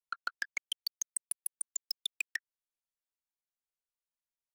sonokids-omni 16
abstract, analog, analogue, beep, bleep, cartoon, comedy, electro, electronic, filter, fun, funny, fx, game, happy-new-ears, lol, percussive, ridicule, sonokids-omni, sound-effect, soundesign, synth, synthesizer, toy